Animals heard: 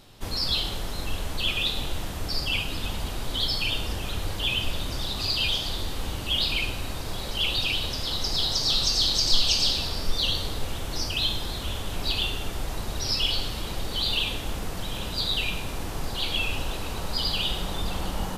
Black-throated Blue Warbler, Ovenbird, Red-eyed Vireo